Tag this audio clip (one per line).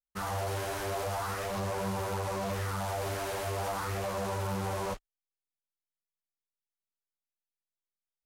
distorted
hard
processed
reese